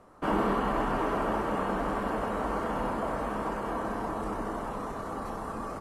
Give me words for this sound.
This was recorded from a window of my house around midnight (2008-06-08). You can hear a dog barking in the neighbourhood, the cars passing by and the trains departing from the station that is not too far. I was lucky to record two trains in a row, since at that hour they are not very frequent. This was recorded from a 2nd floor (or 3rd floor). The sound was leveled to match the level of the other sample (not normalized) and the noise cleaned (as always). However I let some residual noise to create some illusion of presence.